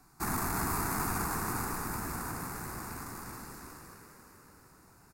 large destruction01
army, artillery, bomb, boom, destruction, explosion, explosive, game, games, military, video, war